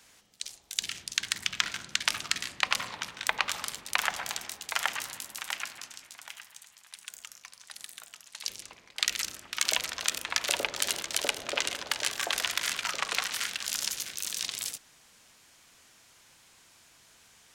Dropping nails from a box.
Recorded with ZOOM H1. Dropping nails from a box to a desk. Edited with reverb.
abstract, ambient, effect, fun, indoor, machine, mechanic, sounddesign, strange, texture, weird, working